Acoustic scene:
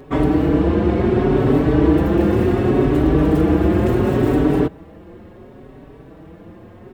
subway